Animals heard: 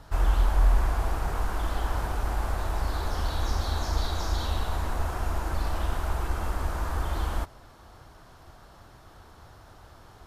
Ovenbird, Red-eyed Vireo